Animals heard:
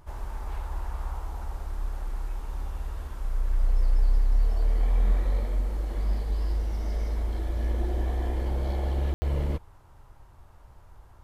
Northern Parula, Red-winged Blackbird, Yellow-rumped Warbler